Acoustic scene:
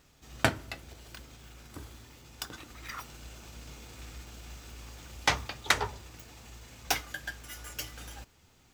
kitchen